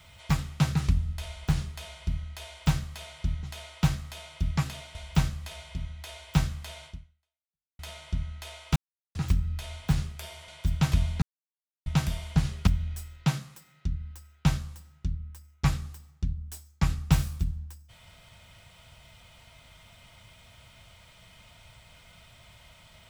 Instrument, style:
drum kit, rock